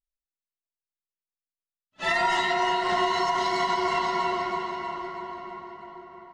Ghost Scare Vintage
CONJURING
HORROR FX SPOOKY CREEPY AMBIENCE
Just send me a link of your work would love to see them :)
Horror, Effect, FX, Creepy, Sound, Scare, Fantasy, Spooky, Piano, Scary, Jump, Eerie, Ambience, Ghost, Atmosphere